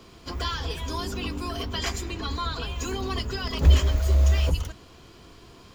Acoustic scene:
car